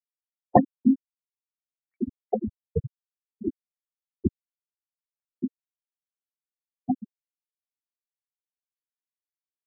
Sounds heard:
domestic sounds and home sounds